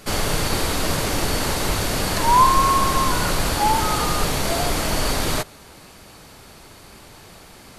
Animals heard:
Common Potoo